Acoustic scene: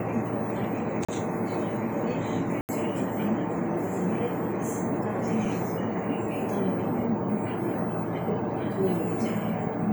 bus